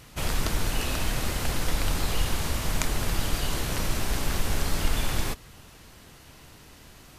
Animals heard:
Red-eyed Vireo